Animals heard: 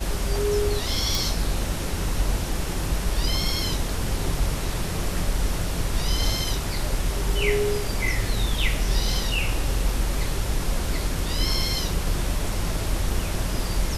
Rufous-collared Sparrow, Streaked Saltator, White-tipped Dove, unidentified bird